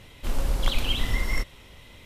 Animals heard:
Black-throated Green Warbler, Pileated Woodpecker, Red-eyed Vireo